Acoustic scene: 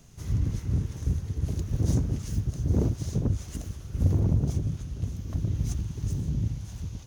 residential area